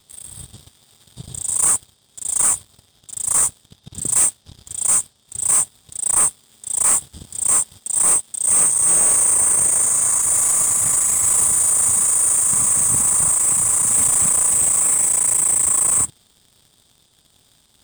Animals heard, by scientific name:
Aleeta curvicosta